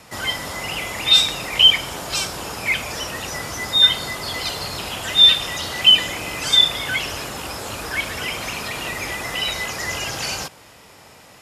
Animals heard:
Fork-tailed Drongo